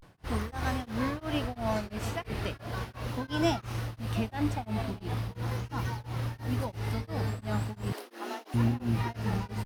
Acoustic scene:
park